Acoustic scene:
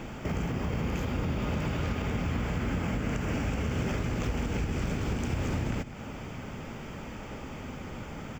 street